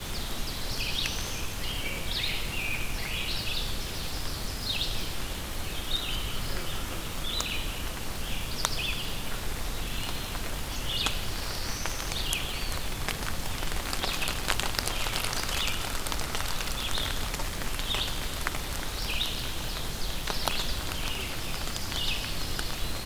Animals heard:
American Robin, Black-throated Blue Warbler, Eastern Wood pewee, Ovenbird, Red-eyed Vireo